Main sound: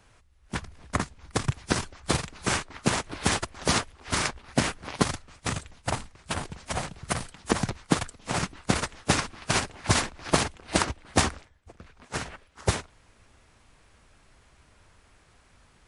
footsteps